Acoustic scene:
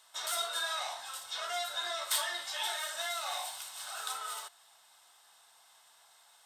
crowded indoor